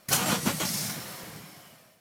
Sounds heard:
engine starting, motor vehicle (road), car, vehicle, engine